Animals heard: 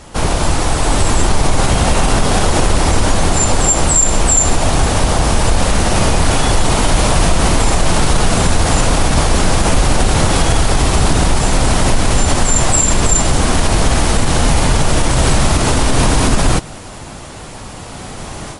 Golden-crowned Kinglet, Hermit Thrush